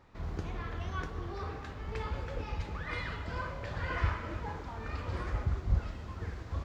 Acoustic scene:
residential area